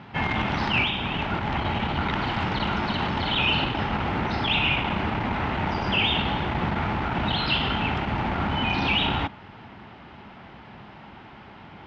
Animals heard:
Ovenbird, Red-eyed Vireo, Wood Thrush